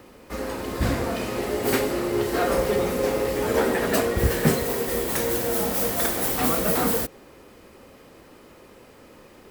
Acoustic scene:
restaurant